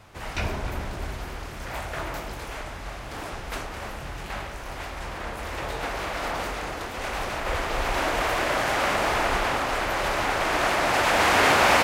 Rain on Corrugated Iron
A stereo field recording of heavy rain showers on a steel framed,galvanized corrugated iron, clad building. A gate high in the entrance clangs with the wind as well. Sony PCM M10.
rain, zinc, tin, galvanized, steel, corrugated-iron, tin-roof, roof, field-recording